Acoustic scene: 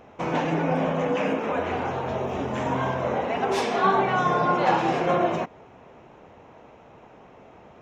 cafe